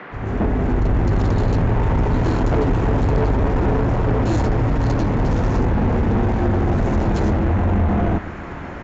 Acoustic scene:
bus